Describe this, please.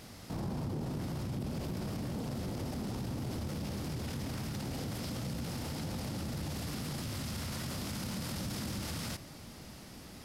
Storm in stereo
Piece of weather recorded with H2n